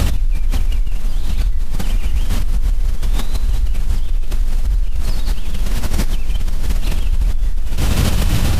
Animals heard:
Eastern Wood pewee, Red-eyed Vireo